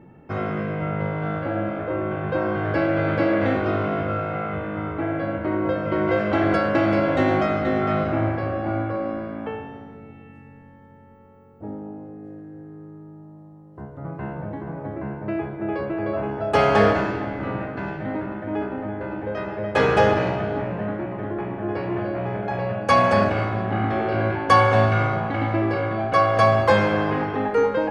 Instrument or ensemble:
solo piano